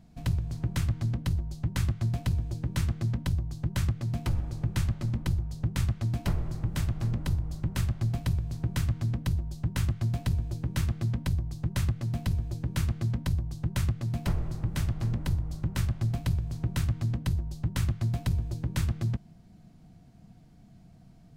Rolling Techno.
Synths:Ableton live,Kontakt,Reason,Silenth1.
Bass, Beat, Clap, Dance, Drum, Drums, EDM, FX, HiHat, House, Kick, Loop, Minimal, Music, original, Snare, Stab, Techno